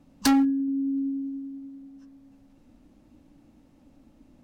Kalimba note7
A single note from a thumb piano with a large wooden resonator.